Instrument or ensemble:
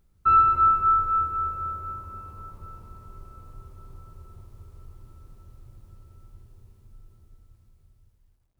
grand piano